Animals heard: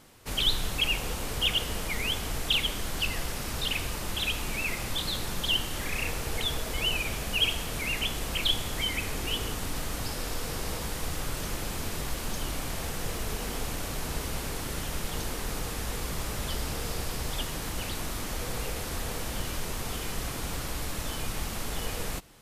American Robin, Black-headed Grosbeak, Spotted Towhee